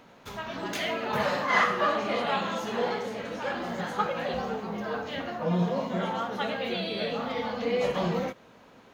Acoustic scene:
crowded indoor